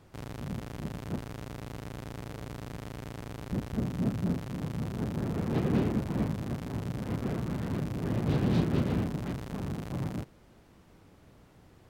your body is investigated by unknown force while you are sleeping
sleeping, unknown